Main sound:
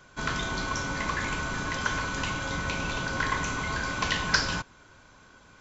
pump